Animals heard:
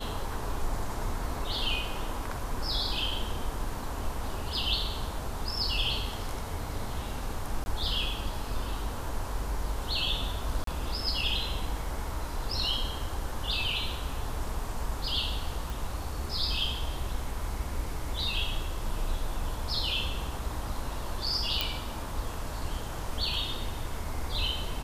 Red-eyed Vireo